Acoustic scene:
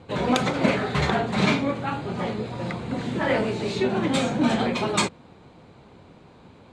restaurant